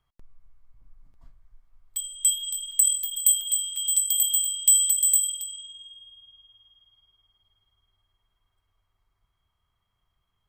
Bell, ringing, ring
ring, ringing, Bell